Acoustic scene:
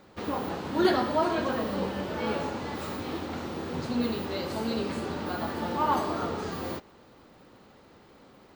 crowded indoor